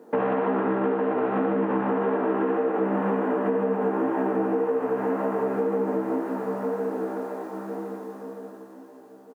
A quick inception/movie trailer horn I made in garageband by layering multiple instruments and adding some distortion.